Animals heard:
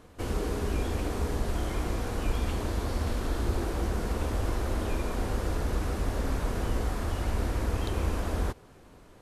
American Robin